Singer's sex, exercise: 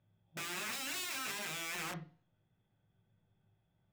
male, arpeggios